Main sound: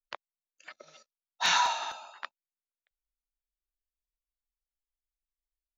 sigh